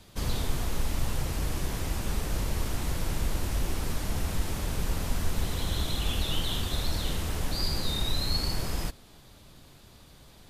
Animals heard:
Black-throated Green Warbler, Eastern Wood pewee, Ovenbird, Purple Finch